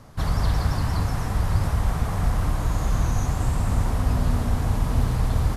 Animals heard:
Blue-winged Warbler